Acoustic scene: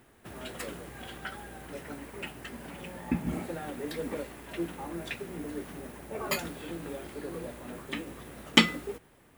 restaurant